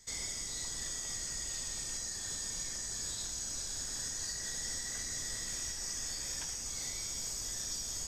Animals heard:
Black-billed Thrush, Hauxwell's Thrush, Rufous-fronted Antthrush, unidentified bird